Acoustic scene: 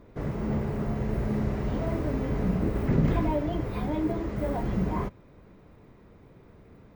bus